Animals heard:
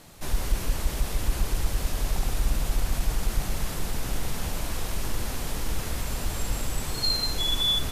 Black-capped Chickadee, Golden-crowned Kinglet